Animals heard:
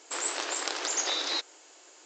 Black-capped Chickadee